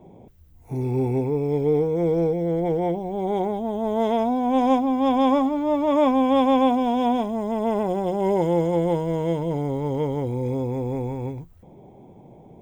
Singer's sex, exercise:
male, scales